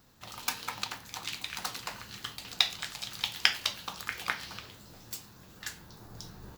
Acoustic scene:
restroom